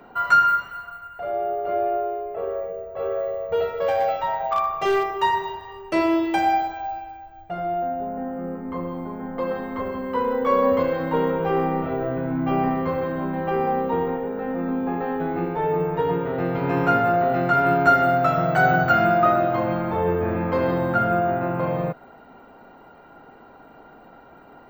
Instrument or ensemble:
solo piano